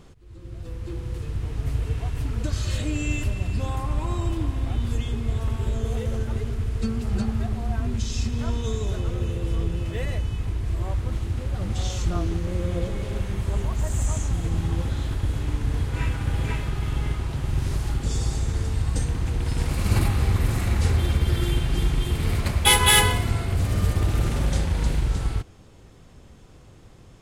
In the Taxi
2014/11/24 - Cairo, Egypt
5pm - In a Taxi.
Traffic. Drivers. Bikes. Horns.
Background music
ORTF Couple